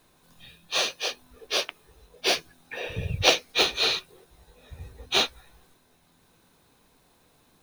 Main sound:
sniff